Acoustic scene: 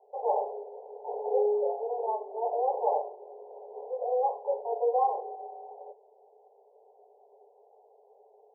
subway